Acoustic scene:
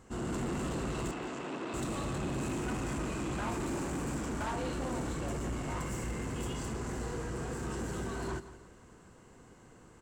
subway